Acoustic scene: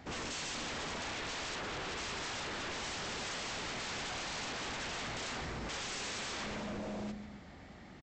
cafe